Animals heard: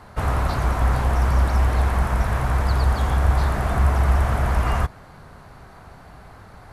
American Goldfinch, Red-winged Blackbird